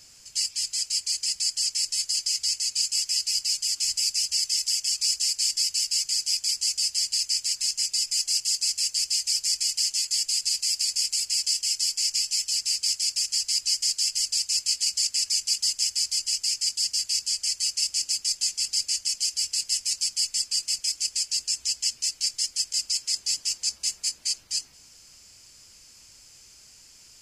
Cicada on tree, recorded in Corsica
insects, animals